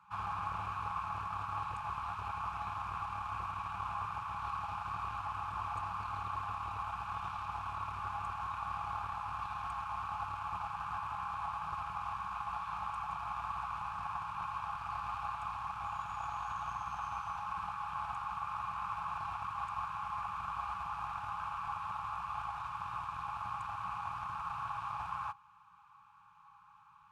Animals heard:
Downy Woodpecker